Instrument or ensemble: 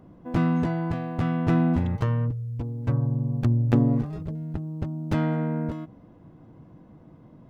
acoustic guitar